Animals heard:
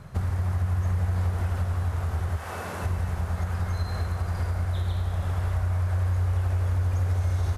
Northern Cardinal, Song Sparrow